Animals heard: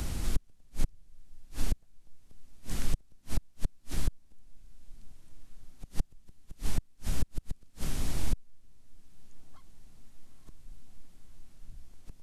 Hawaiian Petrel